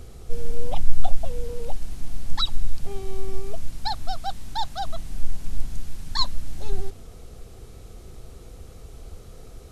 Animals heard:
Hawaiian Petrel